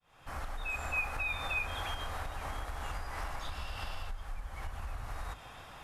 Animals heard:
Black-capped Chickadee, Gray Catbird, Red-winged Blackbird, Tufted Titmouse